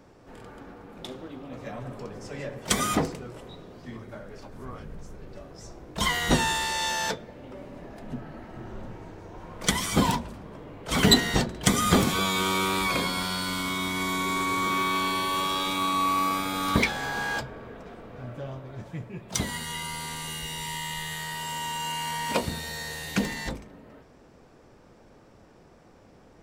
Servo noises
Recorded on Marantz PMD661 with Rode NTG-2
While working on a project I saw a man operating a machine with tank-treads designed for lifting wheelchairs up and down stairs. I took him aside and asked if I could record the internal motors and servos working.